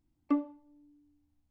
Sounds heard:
bowed string instrument, musical instrument, music